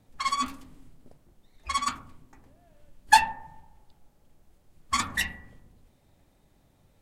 Old Truck Metal Squeaks-Creaks-Rattle-Impact Small Squeaks Tension Press Release
Found an old abandoned truck on a hike - recorded the squeaking and creaking of the doors opening and closing and stressing different parts of the metal. (It was done outdoors, so there may be some birds)
Metal, Squeak, Tension